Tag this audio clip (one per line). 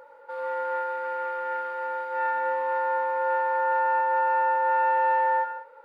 smith
howie
multiphonic
sax